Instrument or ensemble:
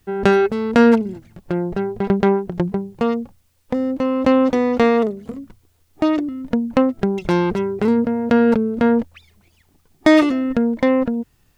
acoustic guitar